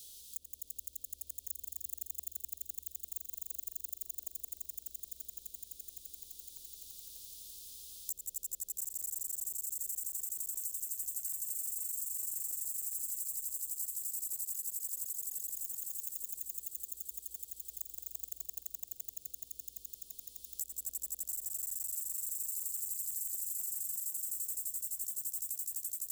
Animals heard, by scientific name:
Eupholidoptera schmidti